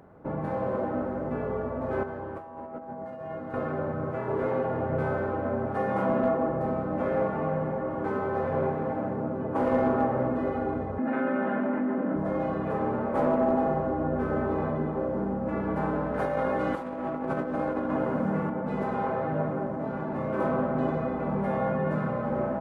Kölner Dom Plenum
This sound was recorded in Cologne Cathedral, december 7 2010(Peterglocke,pretiosa,speciosa, ursula,aveglocke and kapitelsglocke).Videotaped and edited to make it sound(record it the video myself with a blackberry phone!)
plenum, vollgel, ut, Cologne, bells